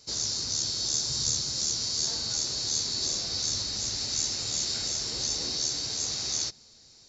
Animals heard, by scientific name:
Megatibicen pronotalis